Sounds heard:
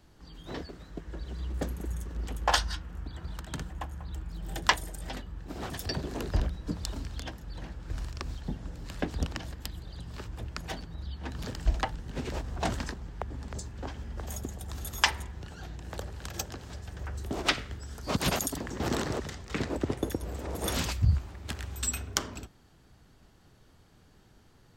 keychain